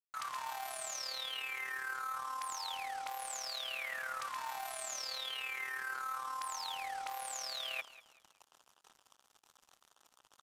Short piece of music thought as an intro to a space series, animation or media project
ambience, atmosphere, music, sci